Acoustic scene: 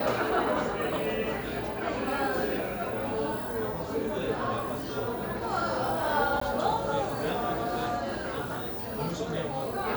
crowded indoor